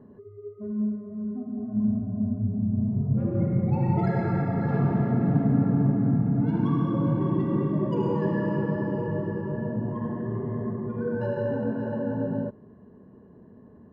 archi soundscape melancholy2
Synthesized scraping and howling sounds.
synthesized, scraping, howling, sounds